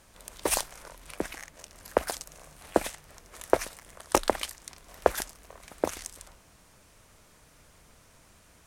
Askeleet kadulla, mukulakivet / Footsteps, sedate, a man walking on cobblestones, a close sound
Mies kävelee rauhallisesti kadulla mukulakivillä, pysähdys. Sora kuuluu. Lähiääni.
Paikka/Place: Suomi / Finland / Lohja
Aika/Date: 14.11.1984
Askeleet, Cobblestone, Field-Recording, Finland, Finnish-Broadcasting-Company, Footsteps, Katu, Mukulakivi, Mukulakivikatu, Soundfx, Steps, Street, Suomi, Tehosteet, Walk, Yle, Yleisradio